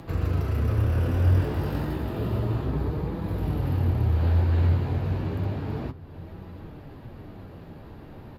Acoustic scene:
street